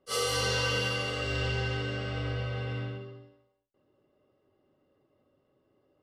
Space Hats
Loud and heavy HH hi hat
Cymbal, Heavy, Processed